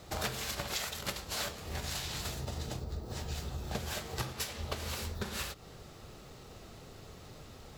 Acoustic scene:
restroom